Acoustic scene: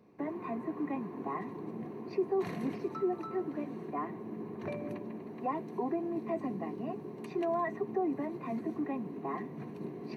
car